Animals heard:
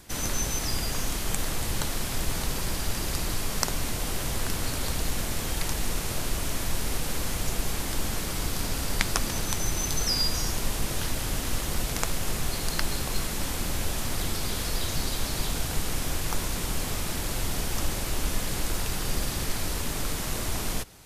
Black-throated Green Warbler, Dark-eyed Junco, Ovenbird, Red Crossbill